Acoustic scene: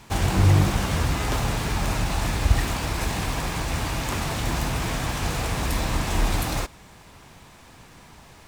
residential area